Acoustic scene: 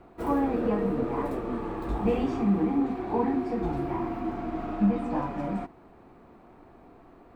subway